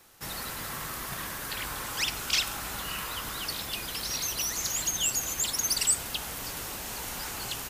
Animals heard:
Mariqua Sunbird, White-browed Sparrow-Weaver